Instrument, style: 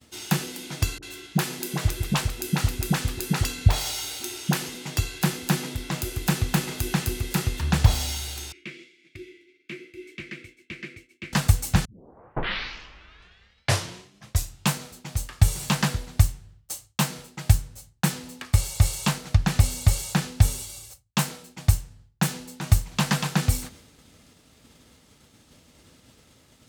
drum kit, funk